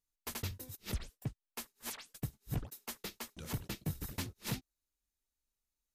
92bpm QLD-SKQQL Scratchin Like The Koala - 013
turntablism, record-scratch